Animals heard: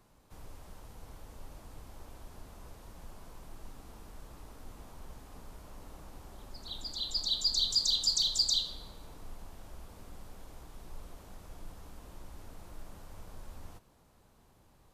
Ovenbird